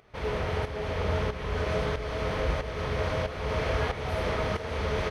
Cruiseship - inside, crew area near the engine (loud engine sound, crew talking in the distance). No background music, no distinguishable voices. Recorded with artificial head microphones using a SLR camera.